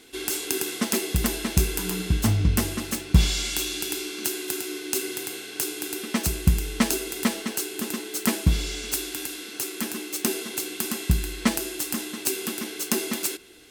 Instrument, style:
drum kit, jazz